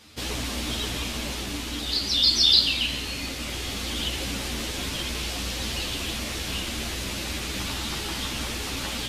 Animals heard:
Eastern Wood pewee, Hermit Thrush, Red-eyed Vireo